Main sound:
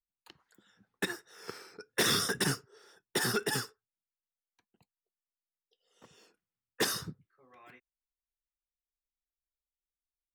cough